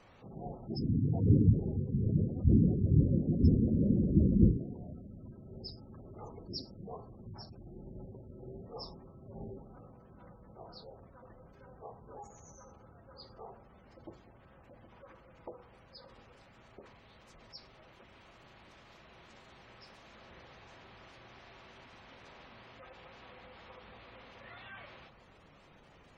Stereo recording of a thunderstorm as it moved through. Includes thunder, rain, birds, dogs, kids. Some of the peek sounds are clipped. Good dynamic range.